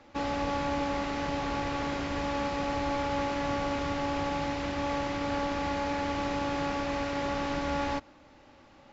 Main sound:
fan